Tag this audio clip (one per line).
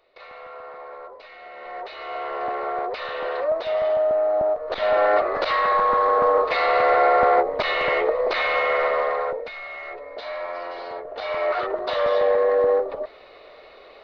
lo-fi
guitar